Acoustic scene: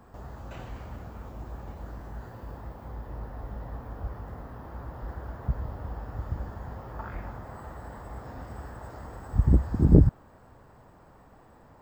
residential area